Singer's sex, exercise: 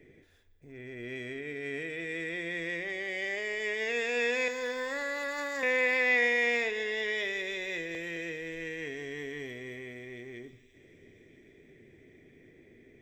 male, scales